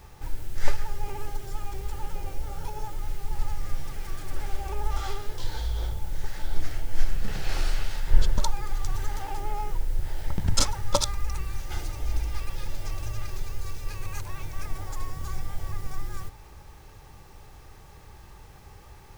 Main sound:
mosquito